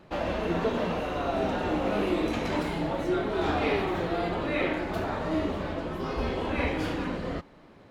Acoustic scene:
cafe